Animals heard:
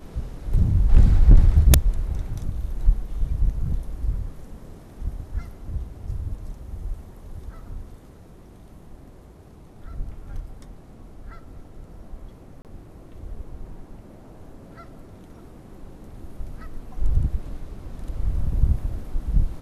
Canada Goose, unidentified bird